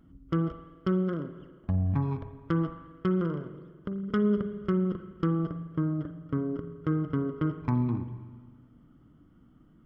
Electric bass guitar loop 3 bpm 110
Thank you for listening and I hope you will use the bass loop well :-)
110, 110bmp, bass, bmp, guitar, loop